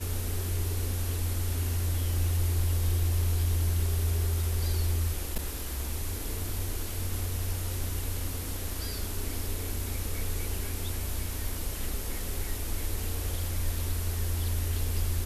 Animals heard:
Erckel's Francolin, Hawaii Amakihi, House Finch